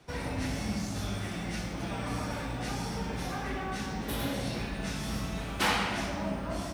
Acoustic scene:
cafe